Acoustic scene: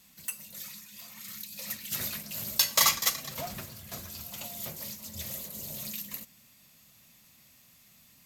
kitchen